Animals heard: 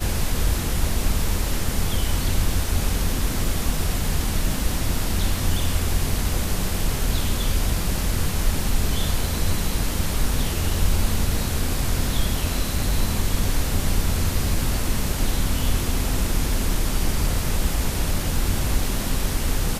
Black-throated Green Warbler, Blue-headed Vireo, Winter Wren